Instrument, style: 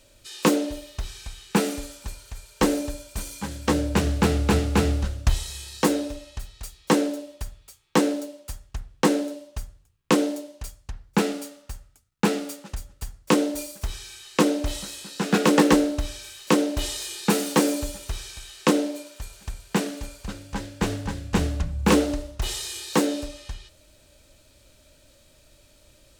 drum kit, rock